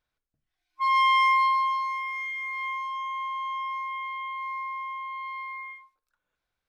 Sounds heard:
wind instrument and woodwind instrument, musical instrument, music